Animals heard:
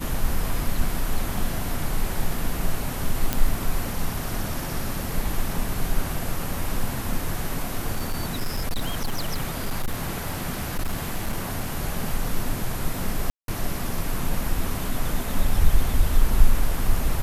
Dark-eyed Junco, Rock Wren, White-crowned Sparrow